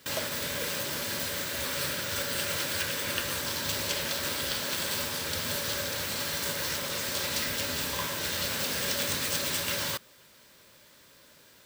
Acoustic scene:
restroom